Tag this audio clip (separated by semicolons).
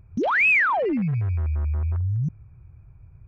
abstract; analog; analogue; beep; bleep; cartoon; comedy; electro; electronic; filter; fun; funny; fx; game; happy-new-ears; lol; moog; ridicule; sonokids-omni; sound-effect; soundesign; sweep; synth; synthesizer; toy